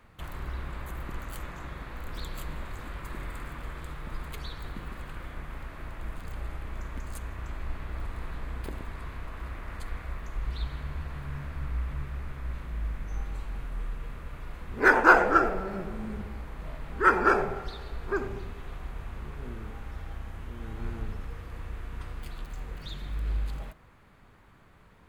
Parque urbano 2
ambiance, ambience, binaural, city, dogs, field-recording, paisaje-sonoro, park, PCM-M10, Sony, Soundman-OKM-II, soundscpae, urban